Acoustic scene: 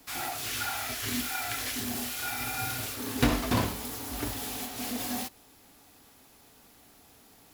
kitchen